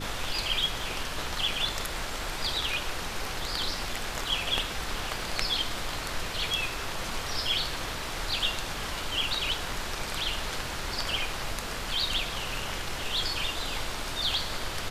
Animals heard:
Red-eyed Vireo